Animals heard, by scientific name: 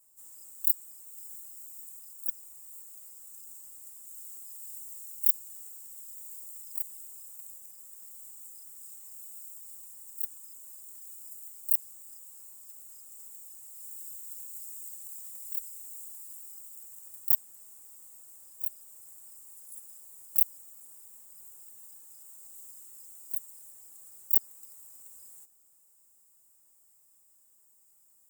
Pholidoptera femorata